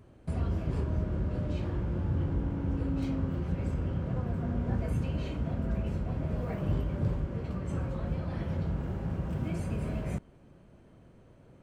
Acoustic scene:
subway